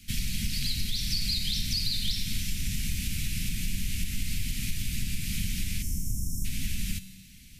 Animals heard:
Common Yellowthroat